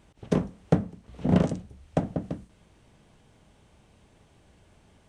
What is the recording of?
A floorboard creaking recorded with an NT5 on to mini disc